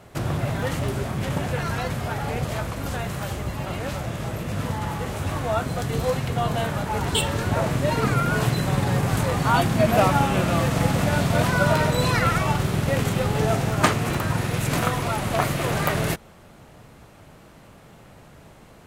The night market in Siem Reap, Cambodia. Ambient voices and sounds
Cambodia, field-recording, street-sounds